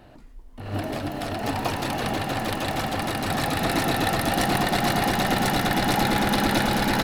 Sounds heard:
engine, mechanisms